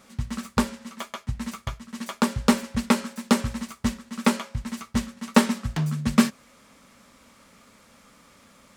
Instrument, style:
drum kit, latin